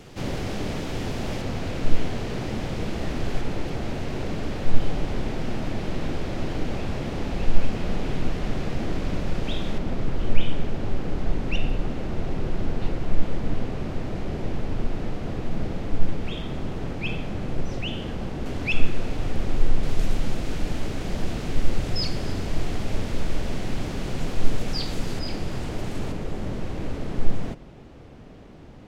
Jacinta Cain Atmos
Recorded by the river near Tyntynder Homestead in Victoria, Australia.
Recorded with the Zoom H4 with a Rycote wind sock.
Murray-river, australian, wind, atmosphere, Tyntynder, river, field-recording, insects, tyntynder-homestead, nature, atmos, homestead, birds, ambience, Australia, Murray